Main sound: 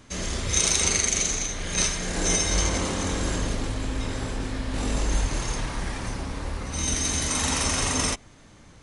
jackhammer